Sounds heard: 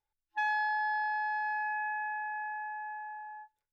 wind instrument and woodwind instrument, musical instrument, music